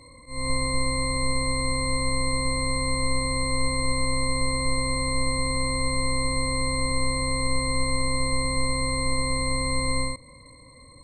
Sine Waves - Only C Notes
This sound consists of sine waves only playing the musical note C, each for a total of 10 seconds.
You can still use this sound!
MIDI, sine-wave, notes, Mellyloon, tone, C